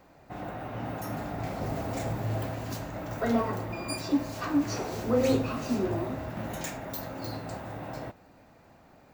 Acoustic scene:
elevator